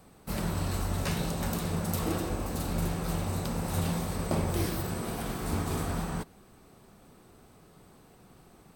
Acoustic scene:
elevator